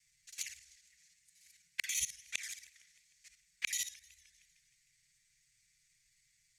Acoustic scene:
kitchen